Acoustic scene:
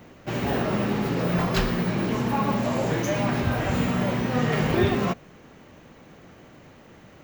cafe